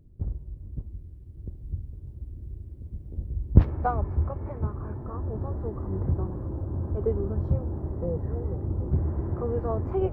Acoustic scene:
car